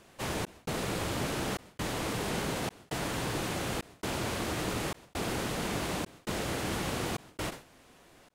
waterfall alberta rmnp 02
Perched about 25 feet over Alberta Falls. Recorded in Rocky Mountain National Park on 19 August 2008 using a Zoom H4 recorder. Light editing work done in Peak.